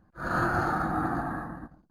Monster roar.
Created from a clip of me inhaling air.
This sound, like everything I upload here,